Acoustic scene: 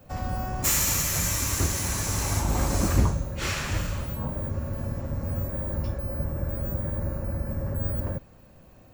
bus